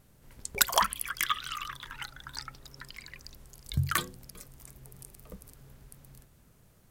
pouring water from a plastic vase to a glass. recorded with a minidisc, stereo electret mic and portable preamp.
pour, competition, environmental-sounds-research, water, glass